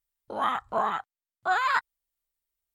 weird bird5
making weird sounds while waiting for something to load
creature, bird